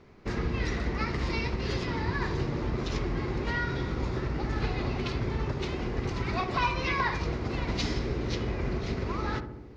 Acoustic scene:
residential area